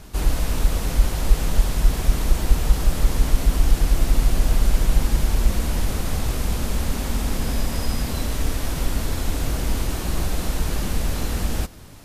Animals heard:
Black-throated Green Warbler